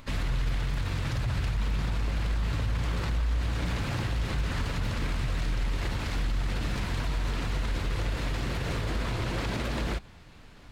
Soft rain with background noises
Recorded on Canon XF100 Camcorder with RODE NTG2 microphone
noise, ambiance, city, background, field-recording, ambient, rain, ambience, soft, soundscape, atmosphere, suburbs, background-sound